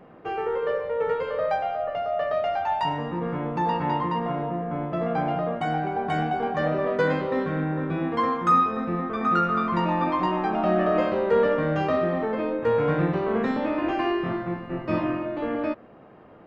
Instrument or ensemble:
solo piano